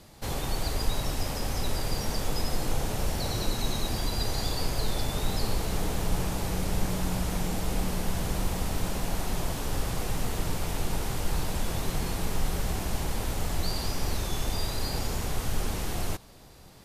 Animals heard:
Black-throated Green Warbler, Eastern Wood pewee, Winter Wren